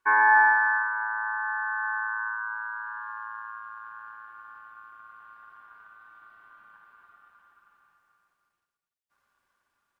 single string plucked medium-loud with finger, allowed to decay. this is string 6 of 23, pitch A2 (110 Hz).